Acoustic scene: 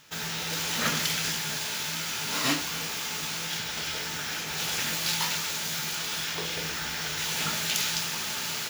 restroom